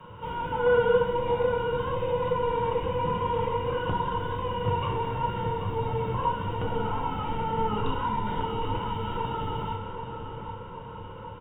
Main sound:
mosquito